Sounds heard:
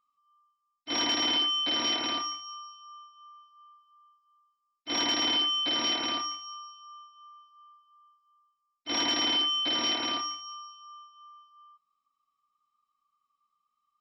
telephone, alarm